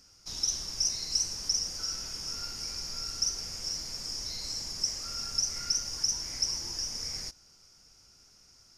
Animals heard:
Dusky-capped Greenlet, Dusky-throated Antshrike, Gray Antbird, Hauxwell's Thrush, Purple-throated Fruitcrow, White-throated Toucan